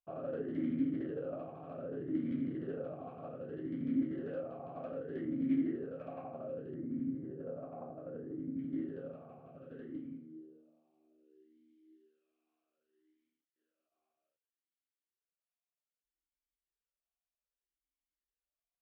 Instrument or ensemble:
timpani